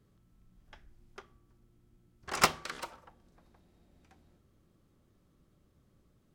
door wood hotel open close1
close1, door, hotel, open, wood